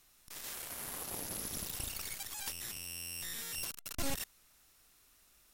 Raw import of a non-audio binary file made with Audacity in Ubuntu Studio
file, noise, raw, electronic, data, glitchy, distortion, computer, glitch, binary, extreme, loud, digital, random, harsh, glitches